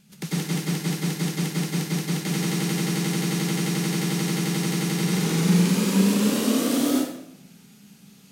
Snare Roll Pitch
Drums, Snare, Snare-Roll, Hardstylez, Electric-Dance-Music, Hardcore, Hard-Dance, Dance, EDM